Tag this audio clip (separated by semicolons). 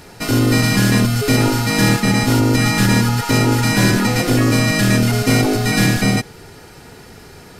bent; circuit; keyboard; yamaha-psr-12